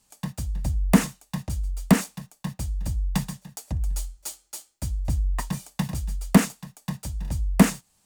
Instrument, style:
drum kit, latin